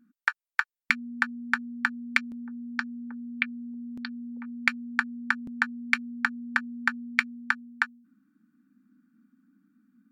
SIVALOGANATHAN Virginie 2019 2020 Time
For this track, I used a rhythm pist for ten seconds. Then in the middle I created a sound that I put the sound down to show that sometimes time can flies so fast for someone and slower for someone else.
rhythm, tictoc, time